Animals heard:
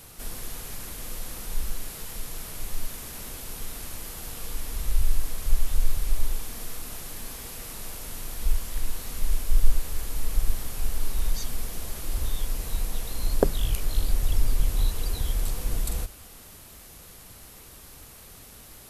Eurasian Skylark, Hawaii Amakihi